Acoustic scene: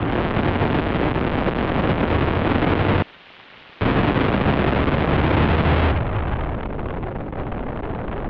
bus